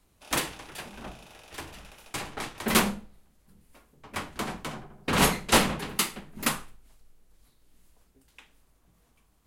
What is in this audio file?
SHUTTERS CLOSING – 2
Sound of shutters closing (with also the sound of the window). Sound recorded with a ZOOM H4N Pro.
Son de fermeture de volets (avec le bruit de l’ouverture et de la fermeture de la fenêtre également). Son enregistré avec un ZOOM H4N Pro.
house, open, opening, room, shutter, shutters, shuuters-opening, window, windows